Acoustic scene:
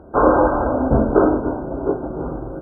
elevator